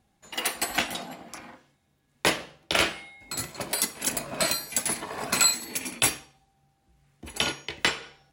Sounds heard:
cutlery dishes, keychain